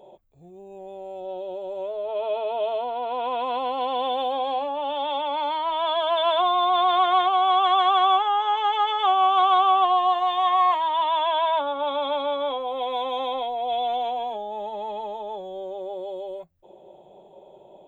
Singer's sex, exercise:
male, scales